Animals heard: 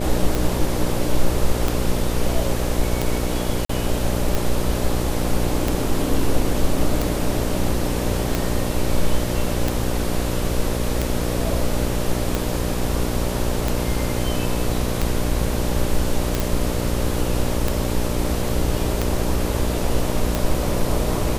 Hermit Thrush